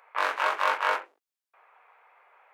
Dub Sound 4x G3 140bpm "Oew"
A dubstep saw made and modulated in Sytrus (FL Studio). 140bpm in G3. Left raw and unmastered for your mastering pleasure. Repeated 4 times at 140bpm. "Oew oew oew oew"
dub, dubstep, effect, electronic, flstudio, fx, robot, robotic, synth, warble